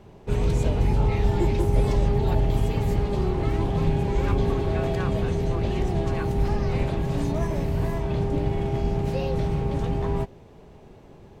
Jet Star Rough Landing
This is a bouncy landing in Cairns (Australia). You can hear a thump as the plane hits the runway (00:04) the plane bounces in the air for 4 seconds and lands again (00:08) and then some people reacting to the landing.